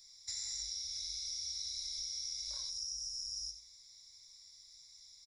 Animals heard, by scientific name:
Boana albopunctata, Boana lundii